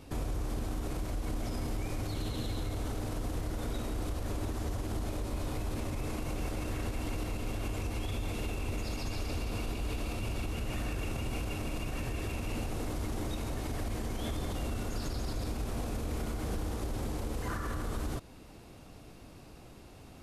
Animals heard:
American Robin, Eastern Towhee, Northern Flicker, Red-bellied Woodpecker